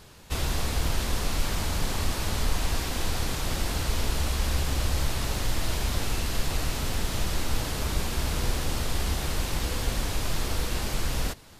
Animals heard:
Mourning Dove